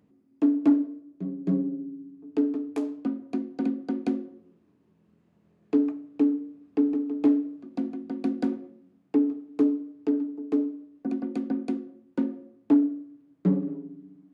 Tokyo - Percussion 5
Playing several drums in a Tokyo drum museum. Some rhythms and single hits. Recorded on a Zoom H4 in May 2008. Light eq and compression added in Ableton Live.
japan, percussion